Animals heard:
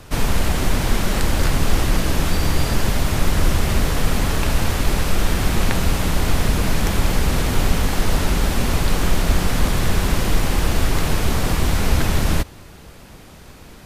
Black-throated Green Warbler